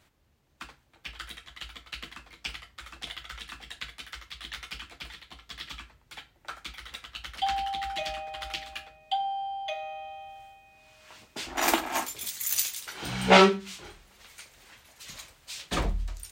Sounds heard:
bell ringing, door open close, footsteps, keyboard typing, keychain